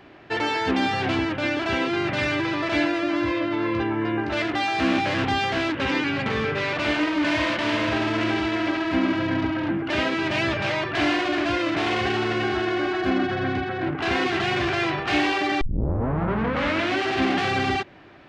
Electric-guitar Improvisation in loop-machine. waw
This is instrumental Improvisation in Dm tonality which was record in real-time, when I plaed in electric guitar through ELECRTO-HARMOX DOUEBLE MUFF, YOJO DIGITAL DELAY, BOSS FRV-1 and BOSS RC 20 loop-machine.
Some experiment sketch.
Key in Dm.
power-chord, riff, Loop, electric, overdrive, music, distortion, fuzz, solo, echo, sketch, experiment, Improvisation, distorted, guitar, electric-guitar, chord, reverb, Dm-chord, lo-fi, rock, instrumental, delay